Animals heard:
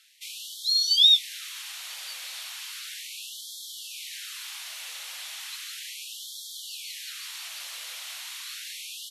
Hawaii Amakihi